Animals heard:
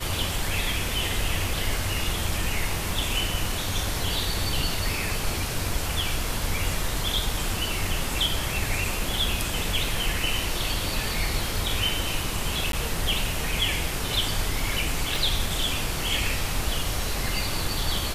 American Robin, Hermit Warbler